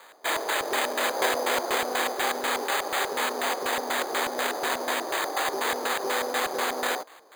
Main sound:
slide rail